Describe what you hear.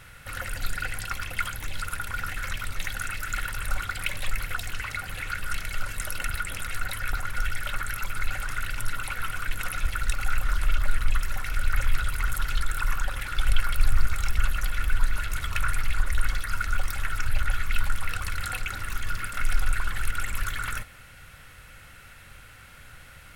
Chiemsee Fraueninsel Frühling Regenrinne
Recorded on Chiemsee's Fraueninsel during a rainy day in spring.
Recording Device: Zoom H4 1st generation w/MD421 emulation.
Editing and normalizing to -3dB using audacity 2.1